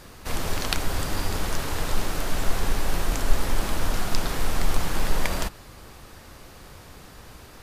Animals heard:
Black-throated Green Warbler